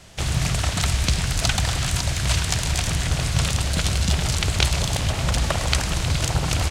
ELEMENTS FIRE 01 Burning-Room
Sound created for the Earth+Wind+Fire+Water contest
Stereo recording of a room where it goes all to fire
burn papers, old chairs of wood, plastic toys ..
Recorded using an Sennheizer microphone on a Minidisc
then panned processed equalized and in Acid Pro
fx, soundeffect, fire